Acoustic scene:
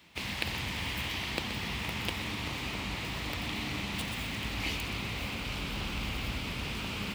street